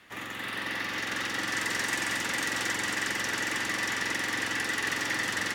water pump motor (or could be generator) start and run various sharp close Gaza 2016
generator, motor, pump, run, start, water